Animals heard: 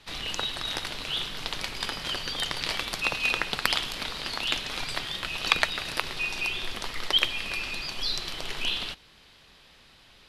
Iiwi